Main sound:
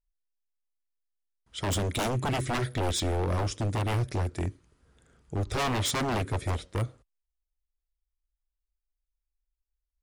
speech